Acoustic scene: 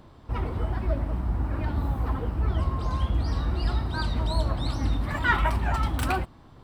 park